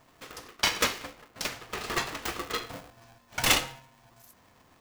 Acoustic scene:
kitchen